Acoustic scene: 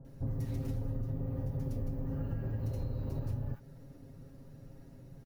bus